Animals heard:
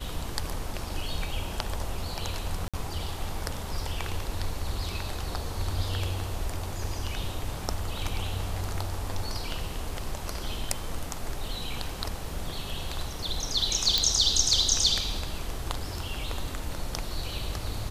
Ovenbird, Red-eyed Vireo